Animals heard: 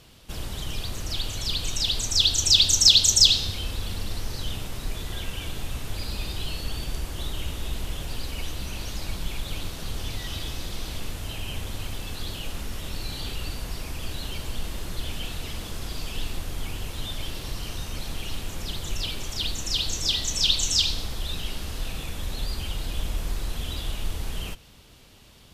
Black-throated Blue Warbler, Chestnut-sided Warbler, Eastern Wood pewee, Ovenbird, Red-eyed Vireo, Wood Thrush